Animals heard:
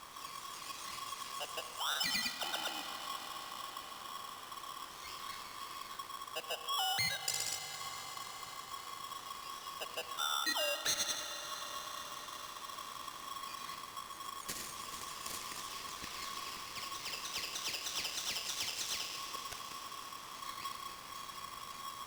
Black-and-white Warbler, Ovenbird, Red-eyed Vireo, Veery, Wood Thrush